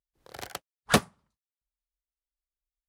Regular wooden bow